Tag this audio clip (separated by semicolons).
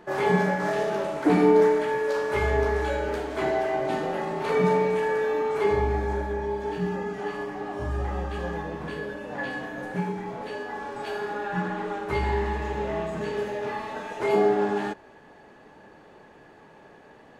Kraton; xylophone; gender; vocal; Indonesia; swara; field-recording; peking; court; gamelan; metallophone; pendopo; Yogyakarta; saron; wayang; traditional; Java; Asia; Jogja; sultan; music; Sindhen; gong; karawitan; percussion; palace; boning; kendang